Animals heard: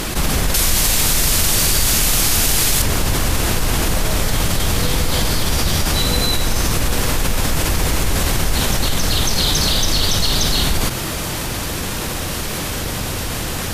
Black-throated Green Warbler, Mourning Dove, Ovenbird